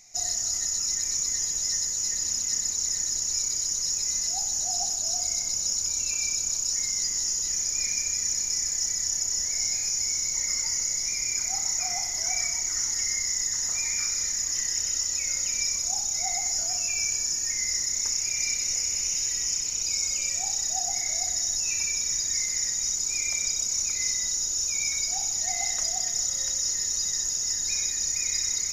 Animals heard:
Black-faced Antthrush, Buff-breasted Wren, Goeldi's Antbird, Gray-fronted Dove, Hauxwell's Thrush, Plumbeous Antbird, Plumbeous Pigeon, Thrush-like Wren